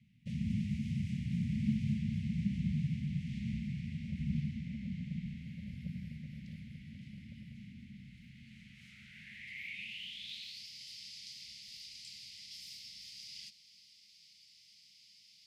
Subway platform at Duesseldorf main station, Germany. Trains entering/leaving, people passing by.
Recorded with a Zoom H1.
Am U-Bahnsteig Düsseldorf Hauptbahnhof. Bahnen fahren ein, Menschen kommen und gehen.